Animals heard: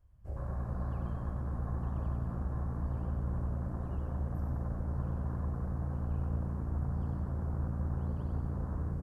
Red-eyed Vireo